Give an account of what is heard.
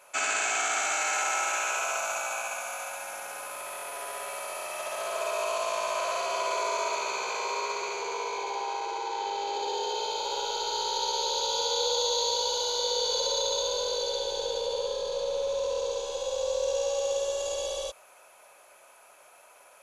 Metal Ghost
A sound I made by stretching and reversing vocals.
Metal, Ghost, Spirit, Mechanic